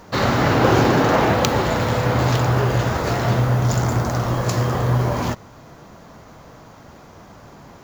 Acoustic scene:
residential area